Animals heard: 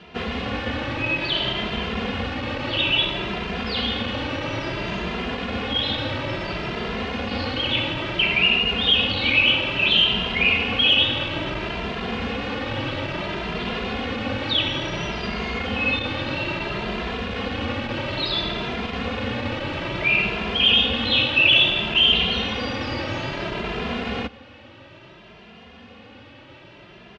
Black-throated Green Warbler, Blue-headed Vireo, Hermit Thrush, Red-eyed Vireo, Scarlet Tanager